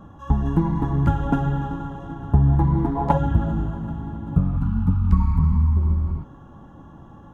Synth Loop 1
A synth loop at 118.500 BPM.